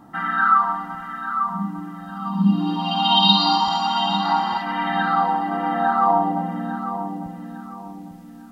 ambient key swirl
Looping, swirling, sweeping, echoey, ambient keyboard sound.
The result of an experiment one night with a Korg Z1 and a pile of VST stuff. Unfortunately I only experimented with it in one key =(
Will also loop nicely in a kind of moody, urban, dubsteppy way at around 67-70bpm.
ambient, atmosphere, dark, dreamy, dubstep, evolving, pad, smooth, swirling, swirly, urban